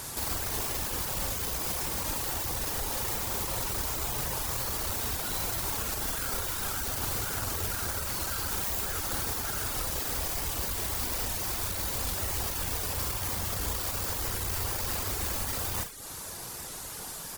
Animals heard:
American Crow